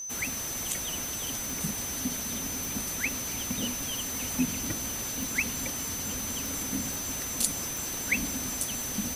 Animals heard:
Slate-colored Boubou